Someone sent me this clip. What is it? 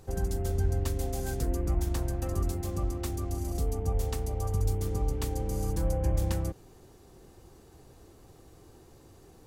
Kawaii Logo
Playful, silly and lightweight loopable electronic track with non-intrusive sounds.
ambient, animation, anime, cartoon, cute, dance, edm, electronic, electronica, funny, happy, intro, kawaii, logo, loop, music, outro, playful, positive, relaxing, silly, soundtrack, sweet, underscore, vlog